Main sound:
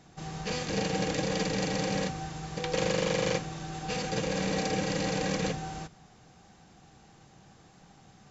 slide rail